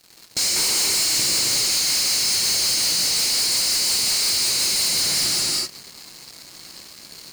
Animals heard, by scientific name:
Cicada orni